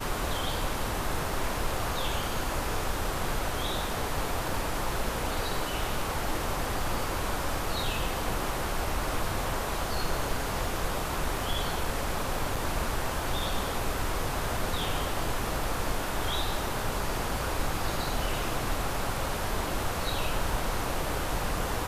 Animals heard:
Blackburnian Warbler, Blue-headed Vireo